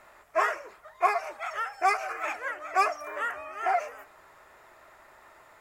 Koirat, vetokoirat, haukkuvat ja ulisevat / Dogs, sled dogs, barking and howling, Siberian Husky
Siperianhusky, lauma koiria haukkuu ja ulisee ennen lähtöä, ulvoo ulkona.
Paikka/Place: Suomi / Finland / Espoo, Hanasaari
Aika/Date: 28.02.1987
Dog, Winter, Animals, Tehosteet, Suomi, Field-Recording, Koira, Yleisradio, Talvi, Finnish-Broadcasting-Company, Soundfx, Sled-dog, Finland, Yle, Vetokoira